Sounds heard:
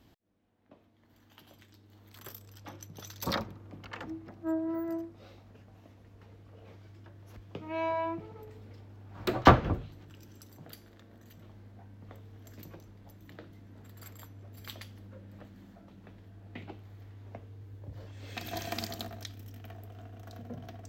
door open close, footsteps, keychain, running water